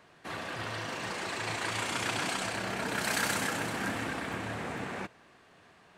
FX - vehiculos 2